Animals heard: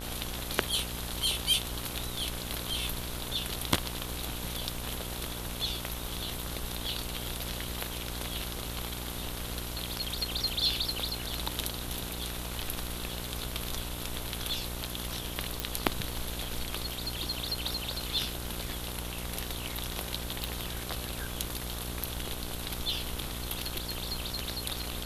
Eurasian Skylark, Hawaii Amakihi